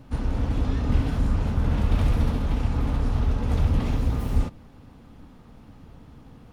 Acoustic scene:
bus